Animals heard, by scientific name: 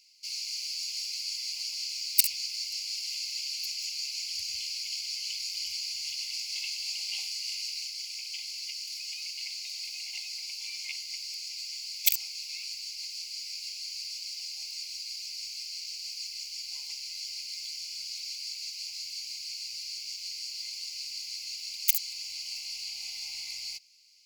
Poecilimon jonicus